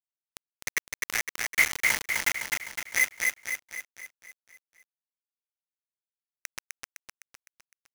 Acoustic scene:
bus